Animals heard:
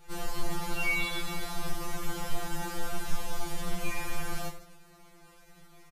Hermit Thrush, Ovenbird, Wood Thrush